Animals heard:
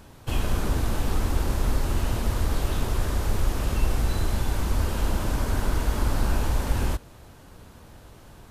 Hermit Thrush, Red-eyed Vireo